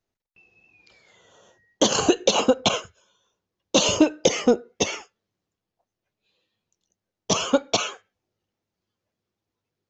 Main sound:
cough